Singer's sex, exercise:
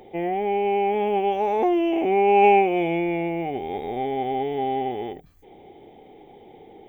male, arpeggios